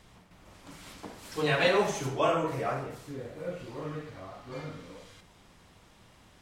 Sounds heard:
speech, human voice